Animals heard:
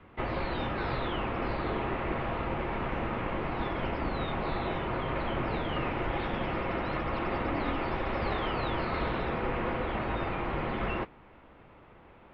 Rufous-collared Sparrow